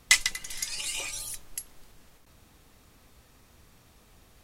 Swords Clash and Slide 2
Two swords collide and slide off of each other.